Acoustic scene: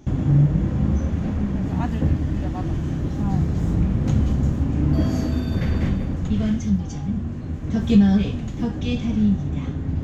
bus